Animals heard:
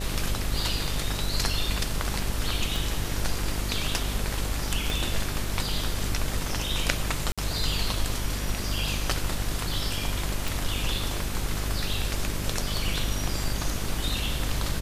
Black-throated Green Warbler, Eastern Wood pewee, Red-eyed Vireo